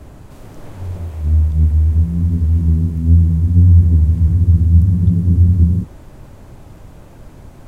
KELSOT27 long resonant slide binaural
Booming sound created via an avalanche on Kelso Dunes.
binaural, boom, california, droning, dunes, field-recording, kelso-dunes, mojave-desert, musical, sand, singing, usa